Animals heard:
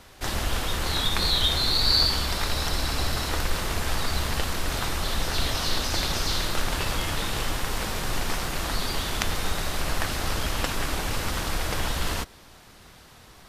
Black-throated Blue Warbler, Eastern Wood pewee, Ovenbird, Pine Warbler